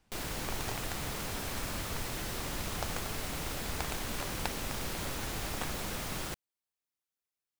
Rain on tent
Starting to rain on Macpac Olympus tent by the shore of Lake King William, Tasmania, 27 Feb 2014, 9.19am. Recorded from inside the tent on a Marantz PMD 661 using a Rode NT55.
camping, Raindrops, tent